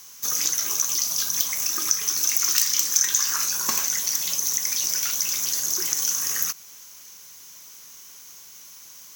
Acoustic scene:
restroom